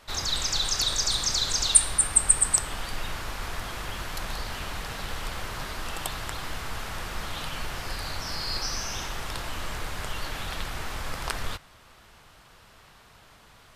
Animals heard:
Black-throated Blue Warbler, Ovenbird, Red-eyed Vireo, Unknown